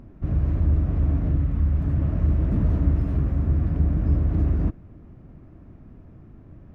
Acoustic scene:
bus